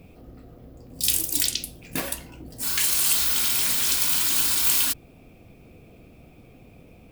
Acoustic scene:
restroom